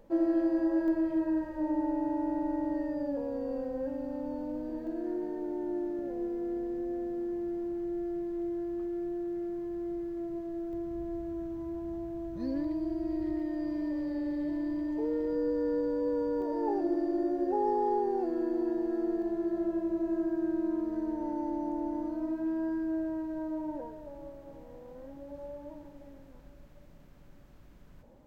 Sudet ulvovat / Wolves howling, small pack, frost snapping
Pieni lauma susia ulvoo. Välillä pakkanen naksahtaa puissa.
Paikka/Place: Suomi / Finland / Ähtäri
Aika/Date: 21.04.1994
Animals, Field-Recording, Finland, Finnish-Broadcasting-Company, Soundfx, Suomi, Susi, Tehosteet, Wild-Animals, Wildlife, Wolf, Yle, Yleisradio